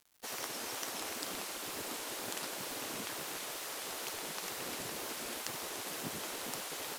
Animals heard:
Winter Wren